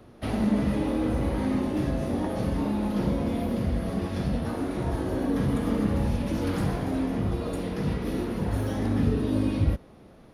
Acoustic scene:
crowded indoor